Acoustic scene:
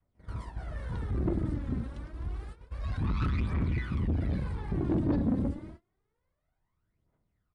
residential area